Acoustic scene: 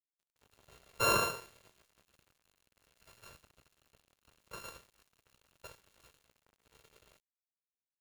cafe